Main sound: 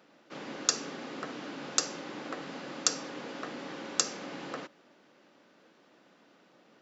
valve